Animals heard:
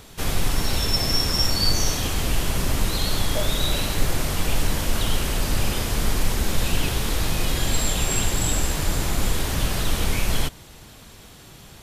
Black-throated Green Warbler, Blue-headed Vireo, Cedar Waxwing, Eastern Wood pewee, Wood Thrush